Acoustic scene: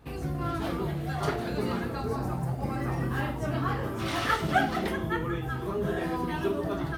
crowded indoor